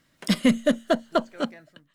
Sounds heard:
giggle, laughter, human voice